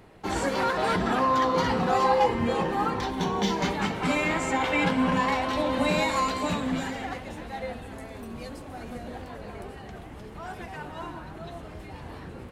marcha de las putas y maracas 01 - amy winehouse
Amy winehouse se escucha en la espera, fuera de la estación del metro Santa Lucía, y llega gente en un fondo de tránsito.